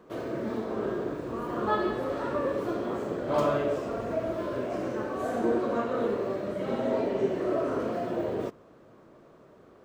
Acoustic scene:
subway station